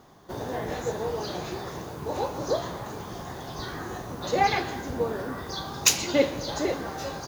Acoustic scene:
residential area